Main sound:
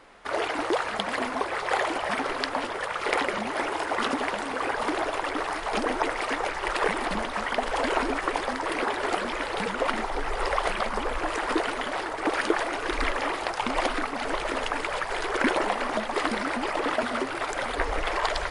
stream or river